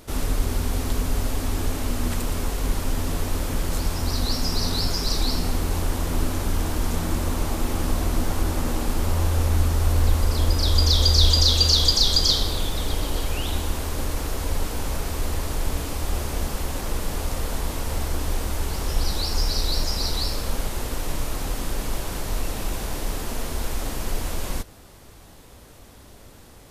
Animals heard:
American Goldfinch, Common Yellowthroat, Ovenbird